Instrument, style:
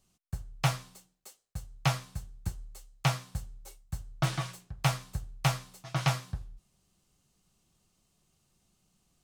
drum kit, rock